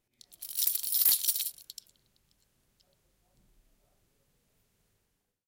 mySound MB Jari
jari, belgium